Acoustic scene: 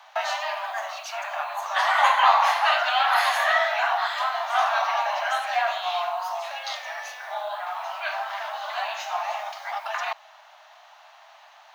crowded indoor